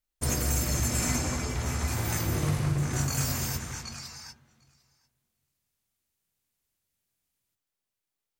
Sci Fi Hit
Sci-fi sound hit.
sound-design, impact, sci-fi, film, dark, cinematic